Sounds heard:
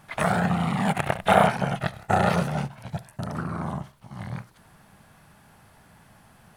growling, dog, domestic animals and pets, animal